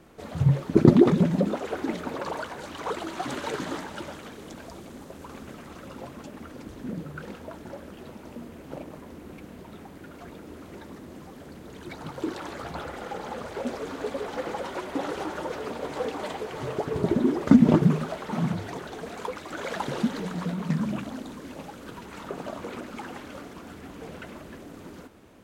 bay of fundy 02
Quiet waves lapping again some rocks on the Nova Scotia Side of the Bay of Fundy. This one is particularly gurgly. Any static type of noises are coming from the water moving through the seaweed near the microphones. Recorded with AT4021 mics into a modified Marantz PMD 661.